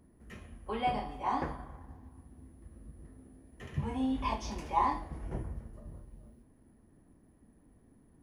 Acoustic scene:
elevator